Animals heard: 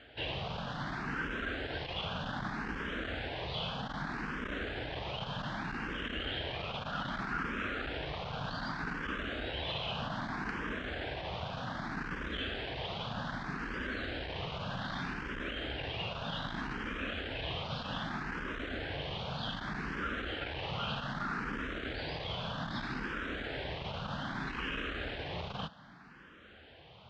American Crow, Eastern Wood pewee, Red-eyed Vireo, Scarlet Tanager